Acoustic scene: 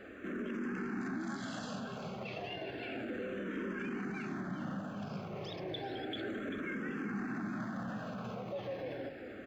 residential area